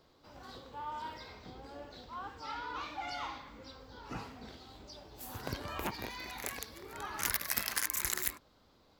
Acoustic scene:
park